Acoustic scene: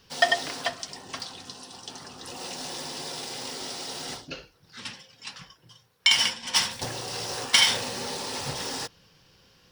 kitchen